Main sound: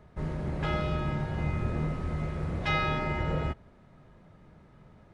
bell